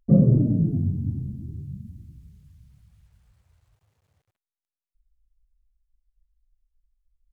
CP Sci-Fi Ship Pass 03
A spaceship flyby. A little doppler shift in there. A little reminiscent of a tie fighter.
sci-fi, spaceship, swish, whoosh